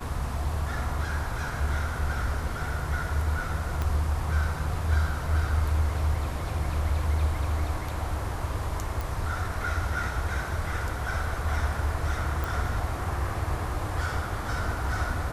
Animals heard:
American Crow